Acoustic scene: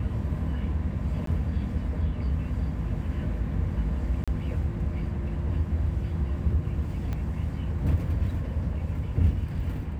bus